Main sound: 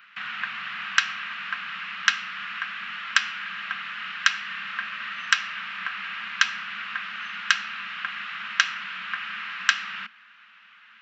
valve